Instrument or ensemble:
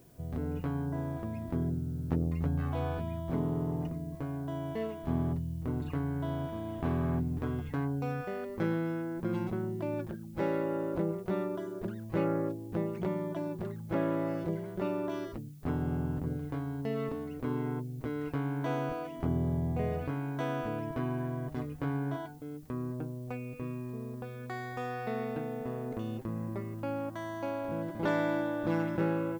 acoustic guitar